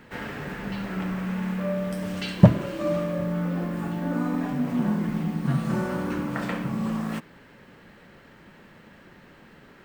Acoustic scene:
cafe